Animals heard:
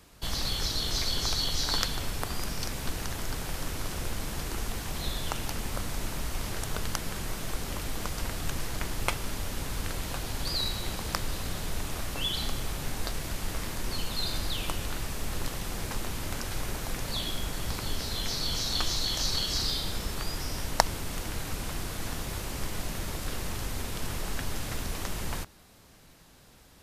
Black-throated Green Warbler, Blue-headed Vireo, Ovenbird